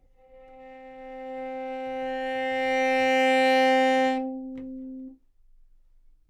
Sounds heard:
bowed string instrument, musical instrument, music